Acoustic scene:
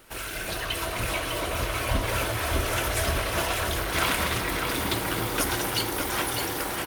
kitchen